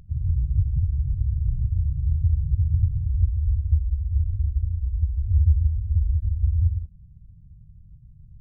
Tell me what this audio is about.
Created by Carmelo Pampillonio for use in the Make Noise Morphagene.
Seismic waves unfurl across the surface of the Earth at massive magnitudes over deep geologic time; their ripples slowly circumnavigating across the breadth of the entire planet multiple times before dimming out. The easiest way to transpose seismic waves into sound and render them audible to human hearing is to play them at a much faster speed via a time-frequency transform. I consider this, along with my work with VLF waves, to be documentary practices, where I leave the sounds completely raw and unedited to preserve the general characteristics of the vibrations as much as possible. The act of rendering these waves sensible requires an adjustment — or attunement — of our intuitions of time and scale to degrees which exceed what is generally considered normal and familiar. Conversions like this help us to slide up and down different spatiotemporal dimensions to consider things from varying viewpoints.